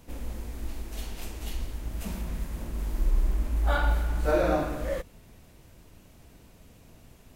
footsteps on wooden floor, female and male voices resonating inside an art gallery with few (but noisy enough) visitors. Edirol R09 internal mics